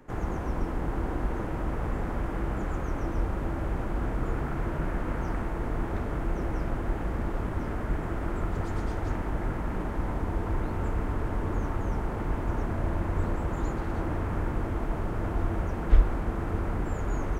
Ladehammeren Keynote
Stereo recording from Ladehammeren, Trondheim, Feb-13, abot 16.00. Two lav. microphones strapped to a tree with elastic bands, zoom h4n, with a mic gain of 60. The recording was made on a hill overlooking Trondheim, everything on a distance, nothing really standing out, except from passing birds.
Trondheim, Keynote, Traffic, Birds, Rush